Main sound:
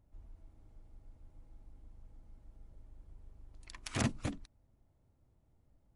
car